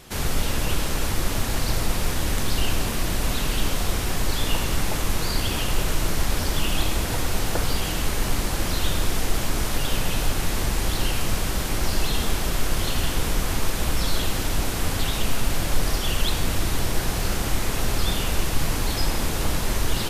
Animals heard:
Red-eyed Vireo